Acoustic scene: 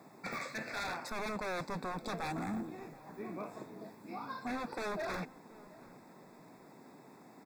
park